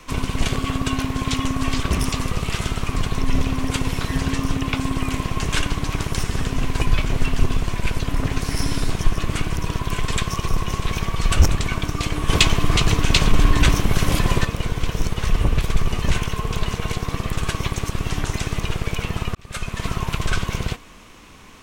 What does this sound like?
Yachts in the wind I - Marina Kornati Biograd na Moru
ambience, ambient, breeze, field-recording, voices, wind, yacht